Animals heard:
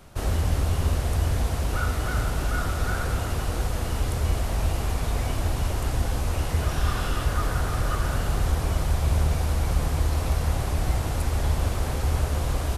American Crow